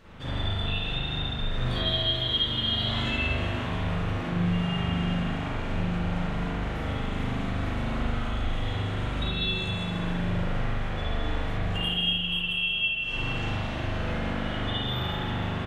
Ext Mumbai City Traffic Ambience
Recording of afternoon traffic in Mumbai city. Recorded from a building balcony 20 storeys high.